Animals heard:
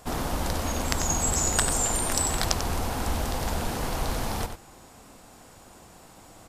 Blackburnian Warbler